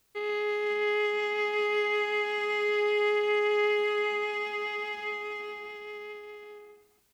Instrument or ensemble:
viola